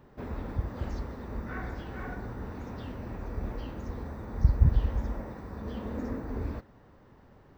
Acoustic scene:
residential area